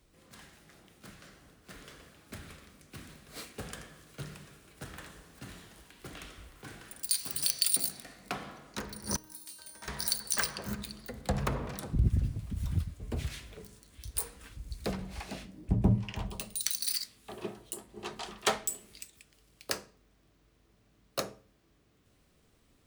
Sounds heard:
door open close, footsteps, keychain, light switch